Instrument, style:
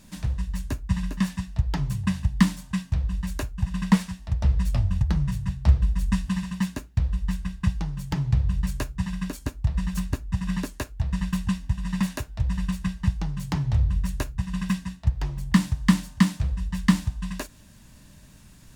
drum kit, latin